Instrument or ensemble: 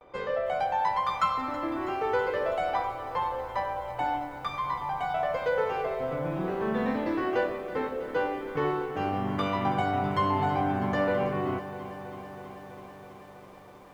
solo piano